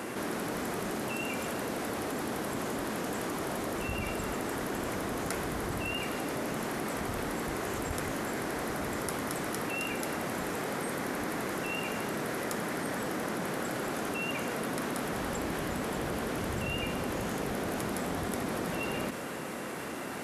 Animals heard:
Tufted Titmouse